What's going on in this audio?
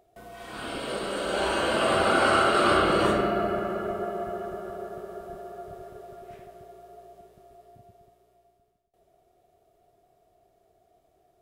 CD STAND OF DOOM 070
The CD stand is approximately 5'6" / 167cm tall and made of angled sheet metal with horizontal slots all the way up for holding the discs. As such it has an amazing resonance which we have frequently employed as an impromptu reverb. The source was captured with a contact mic (made from an old Audio Technica wireless headset) through the NPNG preamp and into Pro Tools via Frontier Design Group converters. Final edits were performed in Cool Edit Pro. The objects used included hands, a mobile 'phone vibrating alert, a ping-pong ball, a pocket knife, plastic cups and others. These sounds are psychedelic, bizarre, unearthly tones with a certain dreamlike quality. Are they roaring monsters or an old ship breaking up as it sinks? Industrial impacts or a grand piano in agony? You decide! Maybe use them as the strangest impulse-responses ever.